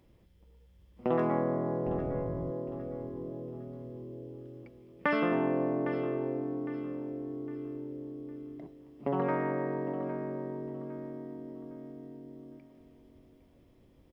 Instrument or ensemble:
electric guitar